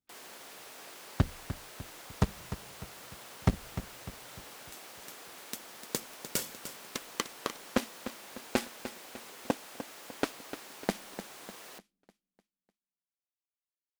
acoustic drumkit single hits